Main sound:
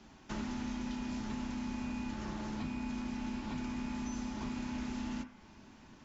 slide rail